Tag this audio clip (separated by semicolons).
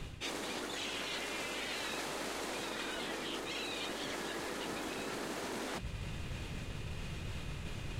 maidens-tower; ship; horn; istanbul; turkey; bosphorus; geo-ip